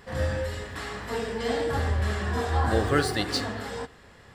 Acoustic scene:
cafe